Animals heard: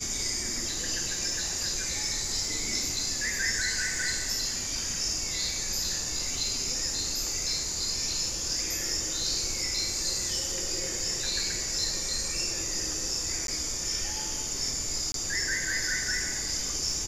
Black-faced Antthrush, Cinereous Tinamou, Hauxwell's Thrush, Screaming Piha, Solitary Black Cacique